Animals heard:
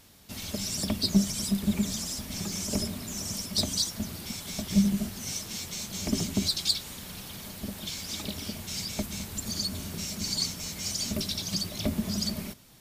Rattling Cisticola